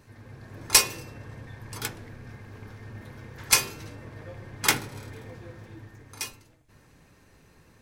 This sound was recorded in the UPF's water fountain at "Tallers" building. It was recorded using a Zoom H2 portable recorder, placing the recorder next to the pedal of the water fountain.
We can hear the sound of hitting and releasing the pedal two times.